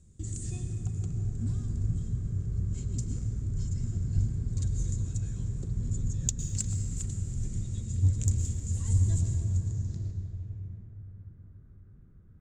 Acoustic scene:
car